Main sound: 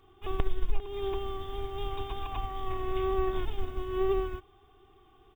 mosquito